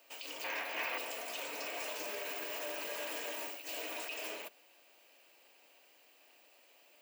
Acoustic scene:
kitchen